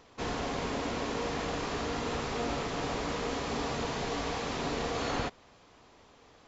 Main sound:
fan